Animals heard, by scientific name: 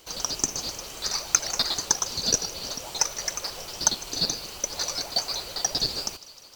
Boana bischoffi, Leptodactylus latrans, Sphaenorhynchus surdus